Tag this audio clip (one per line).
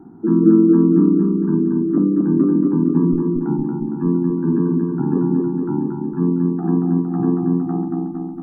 loop
ambient